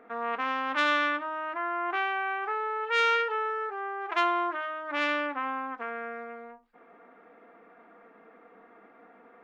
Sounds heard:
trumpet, brass instrument, musical instrument, music